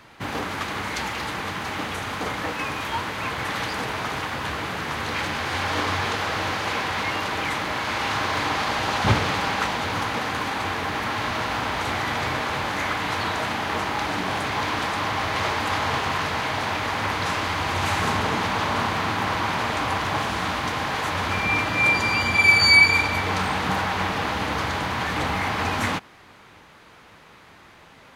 soft rain decreasing
a bit of rain combined with typical city sounds. recorded from my apartment in the 4th floor
birds, rain, street, city